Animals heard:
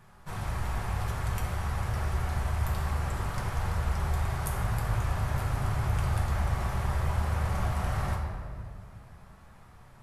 Ovenbird